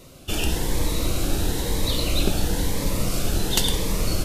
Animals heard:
Red-eyed Vireo, Winter Wren